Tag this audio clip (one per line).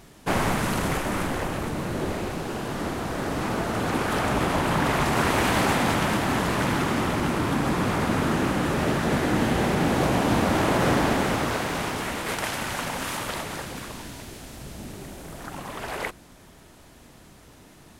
h4n
beach
ambience
zoom
field-recording
portugal
waves